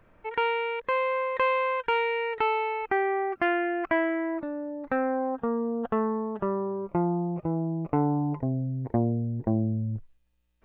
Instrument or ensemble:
electric guitar